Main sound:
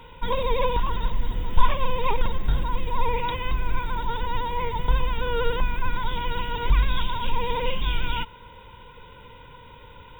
mosquito